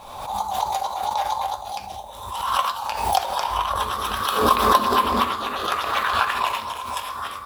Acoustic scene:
restroom